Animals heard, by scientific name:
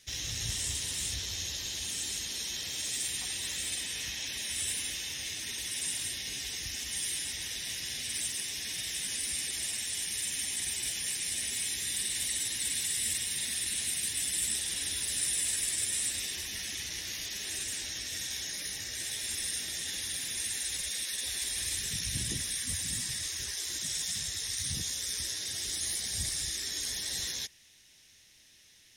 Aleeta curvicosta